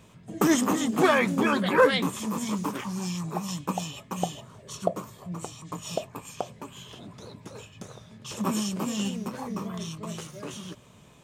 several guns firing
me and a friend making gun sounds with our mouths.